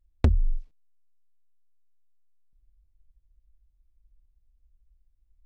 SemiQ kicks 4.
A small mini pack of kicks drum kick kit
beat, drum, drums, hit, kick, kit, percussion